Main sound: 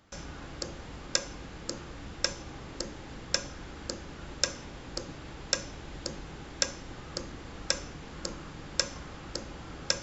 valve